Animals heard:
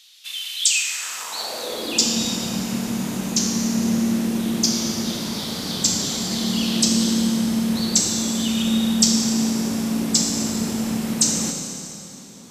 Black-and-white Warbler, Eastern Chipmunk, Eastern Wood pewee, Ovenbird, Red-eyed Vireo